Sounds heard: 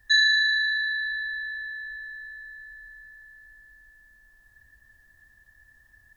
bicycle bell, alarm, bicycle, vehicle, bell